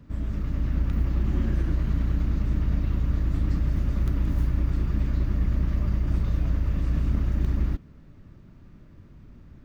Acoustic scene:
bus